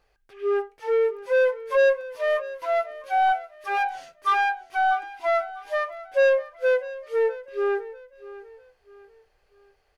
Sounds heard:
wind instrument and woodwind instrument, musical instrument, music